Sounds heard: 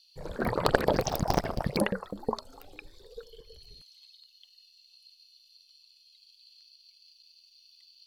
gurgling, water